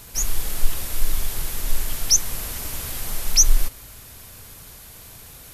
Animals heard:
White-crowned Sparrow